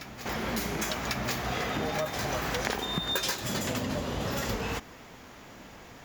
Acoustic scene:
restaurant